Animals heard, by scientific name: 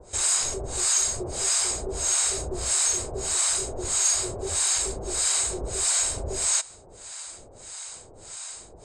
Boana faber